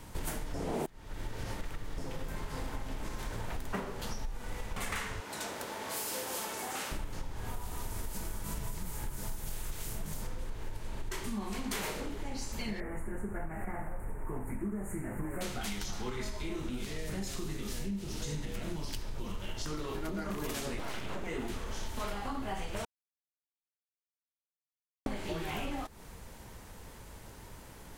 ambiance inside a supermarket, Spanish PA system / ambiente dentro de un supermercado, megafonía en español
field-recording, city, shopping, pa-system, tannoy, ambiance